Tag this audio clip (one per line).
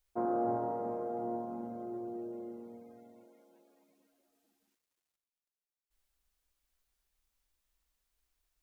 bow
bowed
chord
electric
guitar
huge
orchestral
reverb
soundscape
spacey
string
violin